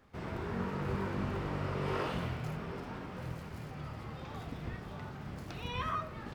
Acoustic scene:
street